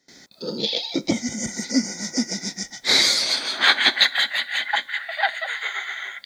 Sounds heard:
laughter, human voice